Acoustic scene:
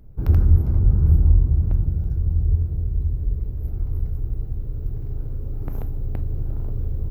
car